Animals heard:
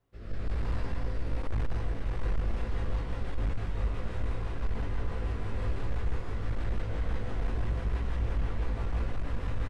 Orange-crowned Warbler